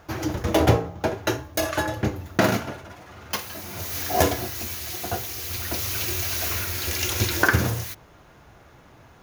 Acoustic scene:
kitchen